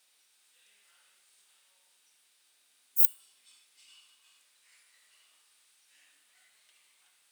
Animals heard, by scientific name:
Poecilimon affinis